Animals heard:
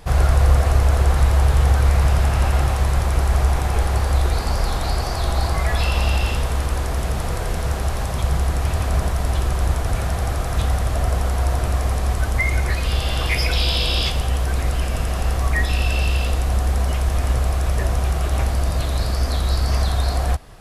Common Yellowthroat, Red-winged Blackbird